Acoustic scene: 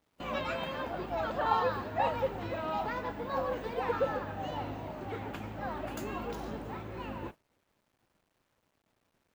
residential area